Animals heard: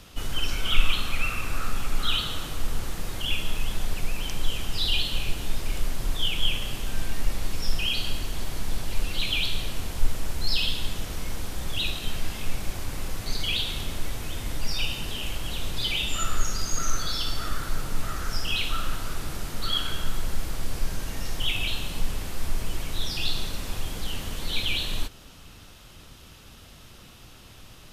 American Crow, Brown Creeper, Red-eyed Vireo, Scarlet Tanager, Wood Thrush